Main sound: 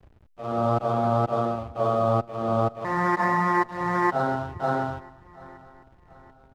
singing